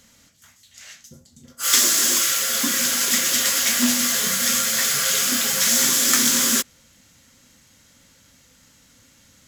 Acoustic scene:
restroom